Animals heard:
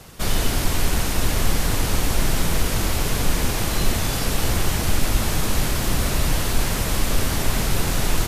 Hermit Thrush